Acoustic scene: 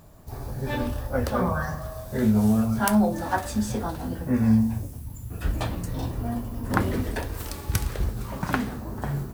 elevator